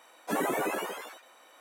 magic-spell-06
magical, magic, wizard, magician, witch, spell, rpg, game-sound